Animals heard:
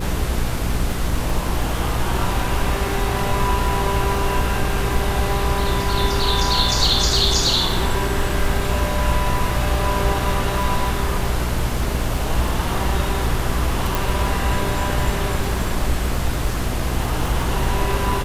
Golden-crowned Kinglet, Ovenbird